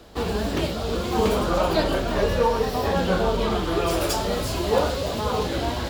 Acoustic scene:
restaurant